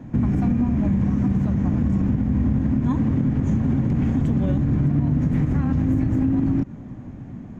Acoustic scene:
bus